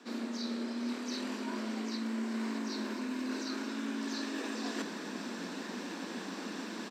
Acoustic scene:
residential area